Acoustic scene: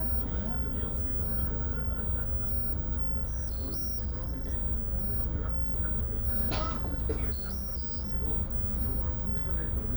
bus